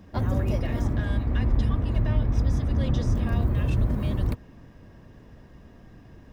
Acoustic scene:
car